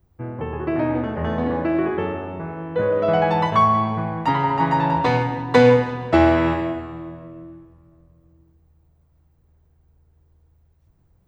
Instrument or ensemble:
solo piano